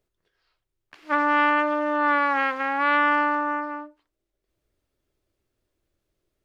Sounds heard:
trumpet, brass instrument, musical instrument, music